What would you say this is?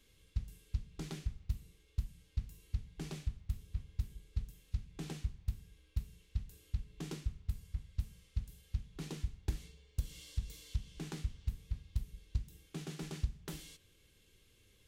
mLoops #10 120 BPM
A bunch of drum loops mixed with compression and EQ. Good for Hip-Hop.
150, Acoustic, Beats, BPM, Compressed, Drum, Electronic, EQ, Hip, Hop, Loop, mLoops, Snickerdoodle